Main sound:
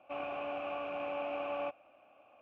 fan